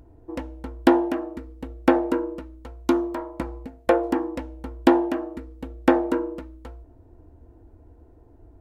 djembe grooves fanga3 120bpm
This is a basic Fangarhythm I played on my djembe. Recorded at my home.
africa, djembe, drum, ghana, percussion, rhythm